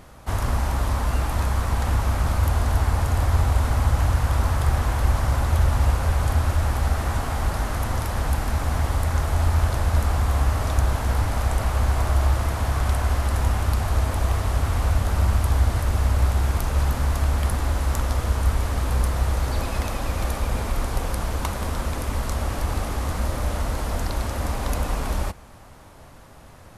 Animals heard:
American Robin